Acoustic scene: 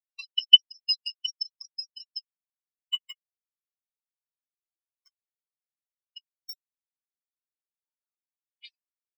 kitchen